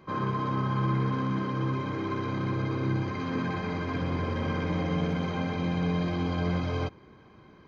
Twilight three
guess this sound would fit with some kind of alien or horror stuff... Made with Cubase SE